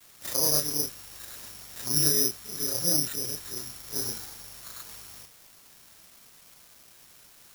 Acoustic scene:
park